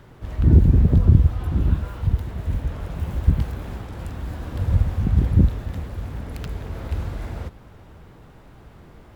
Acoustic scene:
residential area